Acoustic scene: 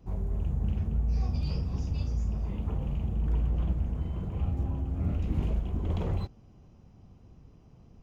bus